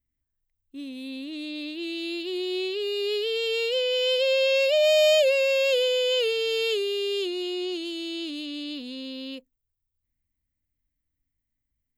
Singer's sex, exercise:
female, scales